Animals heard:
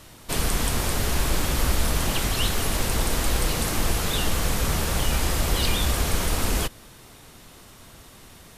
American Robin, Cassin's Vireo